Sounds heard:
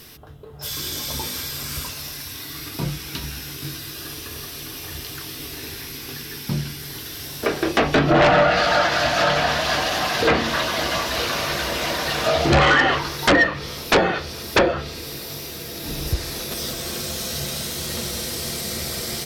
running water, toilet flushing